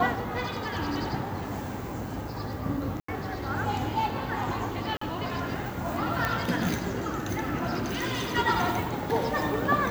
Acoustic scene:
park